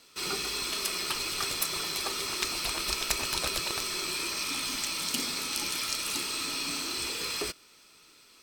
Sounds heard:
sink (filling or washing), domestic sounds and home sounds